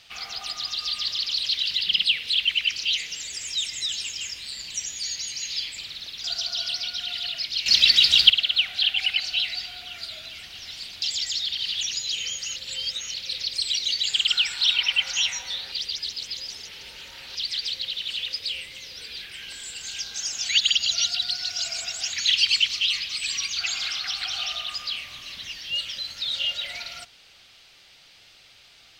Early morning chorus, lots of bird species in foreground + distant rooster, turkey, and dogs. Recorded in the surroundings of Bernabe House (Carcabuey, S Spain), a naturally reverberant place because of a neighbouring cliff. Sennheiser ME66+MKH30 into Shure FP24, into iRiver H320. Decoded to MS stereo with Voxengo free VST plugin.
ambiance, birds, field-recording, nature